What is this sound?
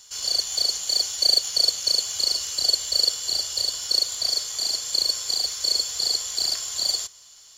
Cricket Uxmal
Cricket at night, sitting on the garden stairs of our hotel in Uxmal, Mexico.
It
has been recorded first from a certain distance, then from very close,
so that one can hear the scratching sound of the wings rubbed at each
other to produce the typical sound.
cricket, insect, field-recording